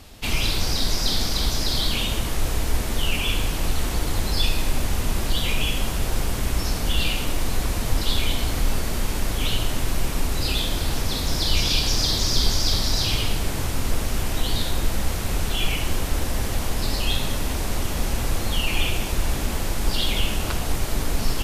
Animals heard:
Ovenbird, Red-eyed Vireo